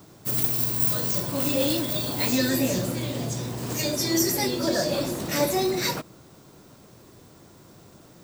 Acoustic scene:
crowded indoor